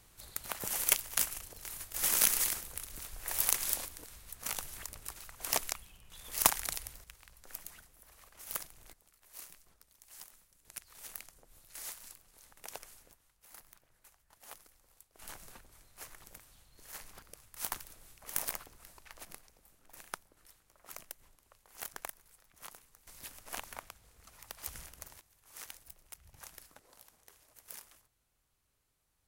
Raw audio of footsteps in twigs, bracken and other dry foliage when straying off of a footpath. The recorder was pointed at my feet, about 1 meter away.
An example of how you might credit is by putting this in the description/credits:
The sound was recorded using a "Zoom H6 (MS) recorder" on 16th February 2018.